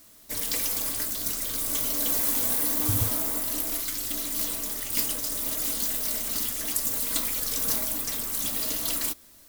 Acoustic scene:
kitchen